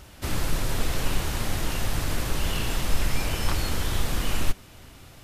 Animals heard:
Black-throated Green Warbler, Red-eyed Vireo